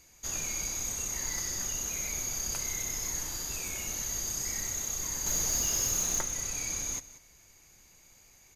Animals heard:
Barred Forest-Falcon, Hauxwell's Thrush